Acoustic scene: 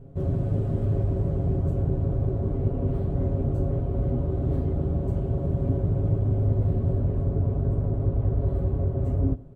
bus